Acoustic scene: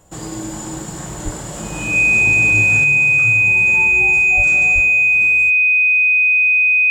elevator